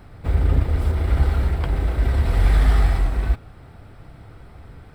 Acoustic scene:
car